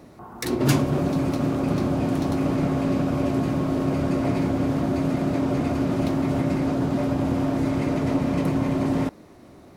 turning on a dryer